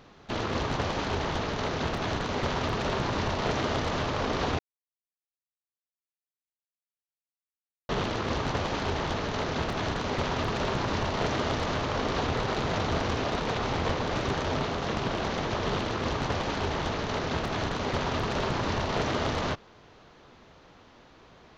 Remix: Robust rain. It's ready to put in your MP3 player on repeat, for blocking out noise and helping you sleep. I started with sample 28026, Heavy Rain, nicely recorded by Percy Duke and added my own edits for this application.